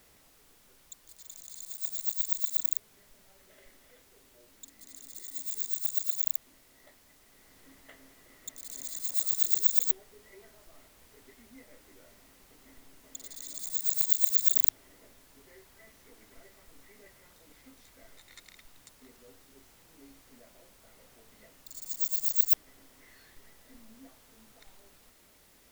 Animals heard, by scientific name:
Parnassiana tymphrestos